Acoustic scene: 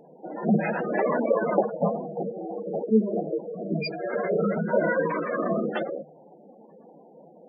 elevator